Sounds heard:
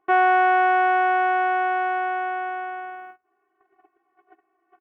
keyboard (musical), musical instrument, music